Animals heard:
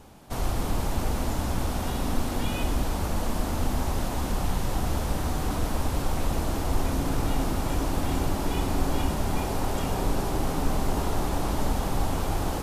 Red-breasted Nuthatch